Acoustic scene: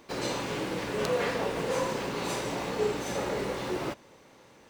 restaurant